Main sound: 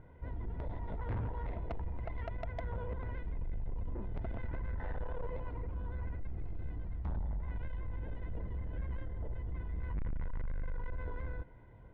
mosquito